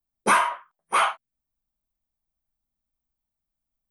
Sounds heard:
bark, dog, domestic animals and pets, animal